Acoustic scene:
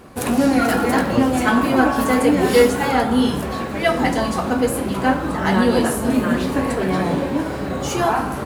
cafe